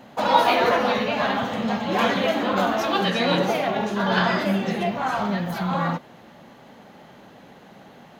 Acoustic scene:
crowded indoor